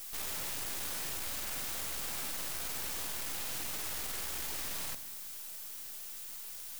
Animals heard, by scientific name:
Stauroderus scalaris